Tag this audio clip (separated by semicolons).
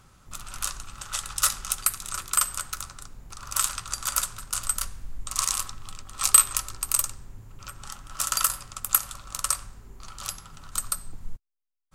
stone; OWI; movement; assortment; scatter; bowl; glass; pebbles; decoration; rolling; rocks